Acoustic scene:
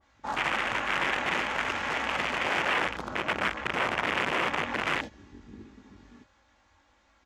street